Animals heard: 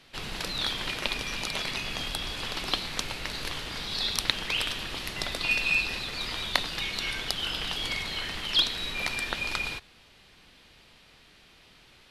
Hawaii Akepa, Iiwi